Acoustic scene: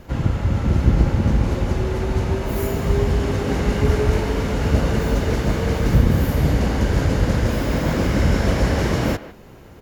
subway station